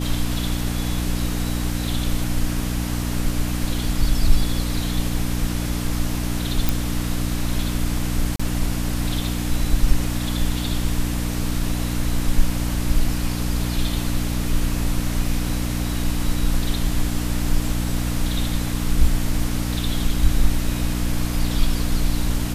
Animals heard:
Golden-crowned Kinglet, Mountain Chickadee, Red-breasted Nuthatch, Western Tanager, Yellow-rumped Warbler